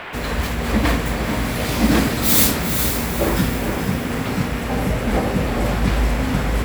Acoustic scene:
cafe